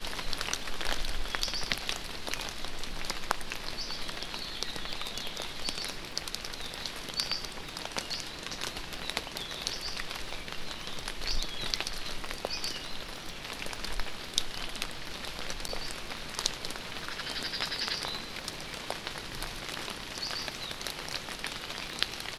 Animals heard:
Hawaii Akepa, Omao